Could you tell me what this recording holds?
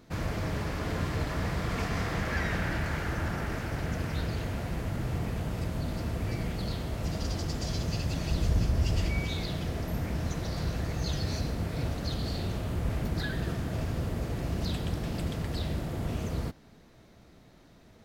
park city urban small winter birds light traffic distant seagulls Montreal, Canada
birds, seagulls, city, traffic, park, Canada, winter, light, Montreal, urban, distant, small